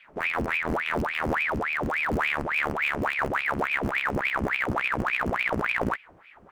make noise 0-coast sound